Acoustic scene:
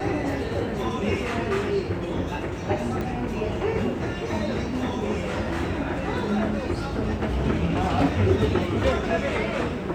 crowded indoor